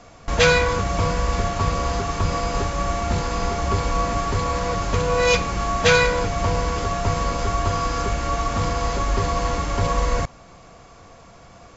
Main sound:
slide rail